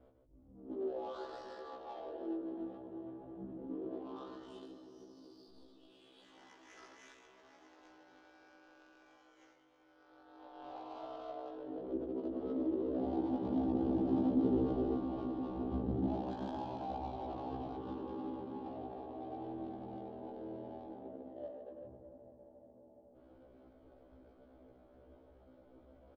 ESERBEZE Granular scape 03
This sample is part of the "ESERBEZE Granular scape pack 1" sample pack. 4 minutes of weird granular space ambiance.
space, reaktor, electronic, drone, granular, effect, soundscape